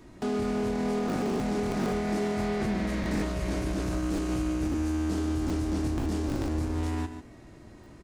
This sound was recorded at some point in 2012, possibly earlier, using the iPad app AniMoog, a Roland 550W Keyboard Amp, the DM1 App for the iPad, an M-Audio PreAmp, and MultiTrack Recording Software: Sonar 6 Studio.